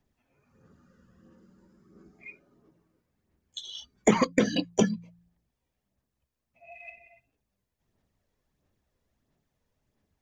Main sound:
cough